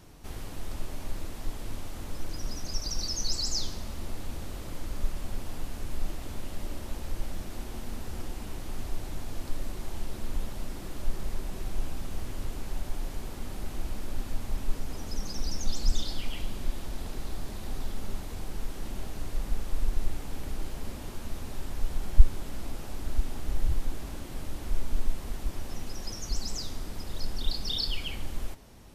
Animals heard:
Chestnut-sided Warbler, Mourning Warbler